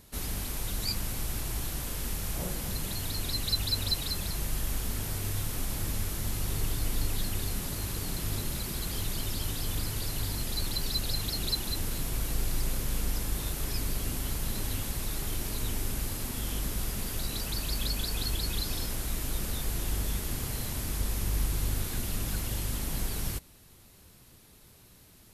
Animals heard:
Hawaii Amakihi